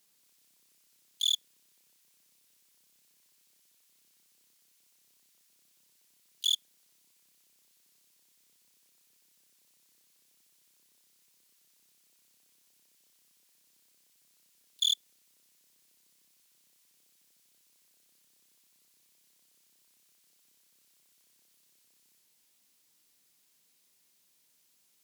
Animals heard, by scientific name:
Eugryllodes pipiens